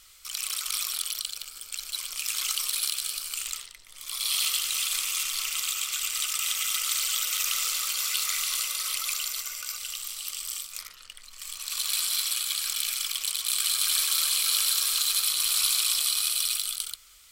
rain stick
soft and slow rain
I used this sound in the production of the album NEXT.
percussion, rain, rainstick, slow, soft, weather